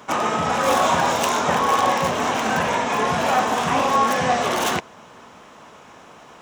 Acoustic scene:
cafe